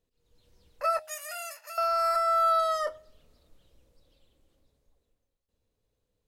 Rooster crowing
field-recording, Rooster, ambience